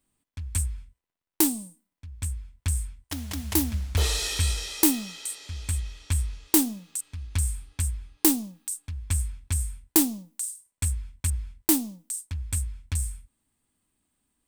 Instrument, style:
drum kit, rock